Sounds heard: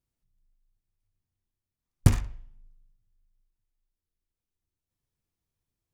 knock, door, domestic sounds and home sounds